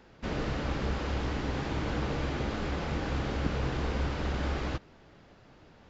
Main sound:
fan